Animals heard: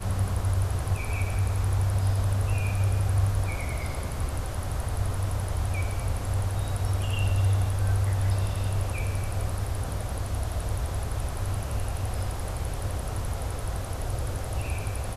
Baltimore Oriole